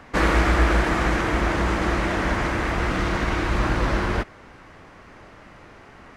tata hungary ady endre road 20080718
Summer Friday night in the city, cars going by. Recorded in the middle of a crosswalk using Rode NT4 -> custom-built Green preamp -> M-Audio MicroTrack. Unprocessed.